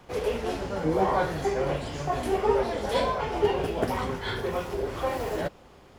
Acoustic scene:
crowded indoor